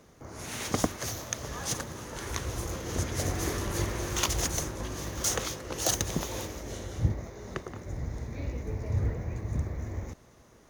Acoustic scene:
residential area